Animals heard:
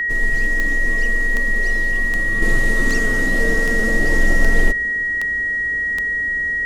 Hawaii Amakihi